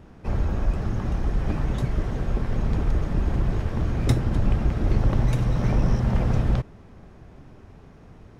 SUV DIRT ROAD POV
Recording of a SUV passing a dirt and rocky road with lots of rattling. Recorded with the mic going out the window. Exterior night with faint crickets in the background.
Sound Devices 744T
Sanken CS3 E